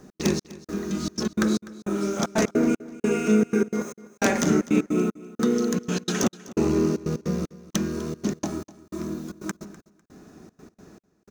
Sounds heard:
acoustic guitar, guitar, plucked string instrument, musical instrument, music